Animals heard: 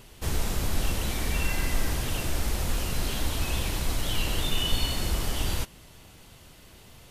Red-eyed Vireo, Scarlet Tanager, Wood Thrush, Yellow-rumped Warbler